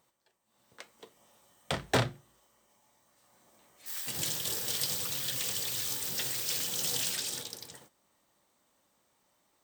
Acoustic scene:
kitchen